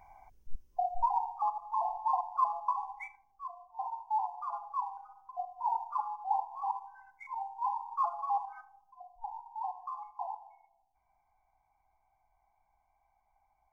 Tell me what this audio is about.
Bird1 Robot
This sound was originally a bird recording that was EQ'd to isolate the bird and remove background noise. Then, using various effects, the sound was edited to create this. Sounds like a robot similar to a Star Wars droid.
Bird, Effects